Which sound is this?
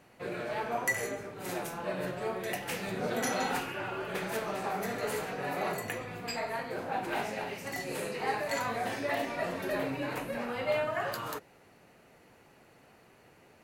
people having their beers in a pub, glasses, ice cubes, music in background. Edirol R09 internal mics